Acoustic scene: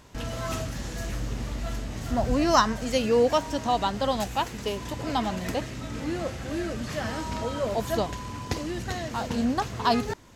crowded indoor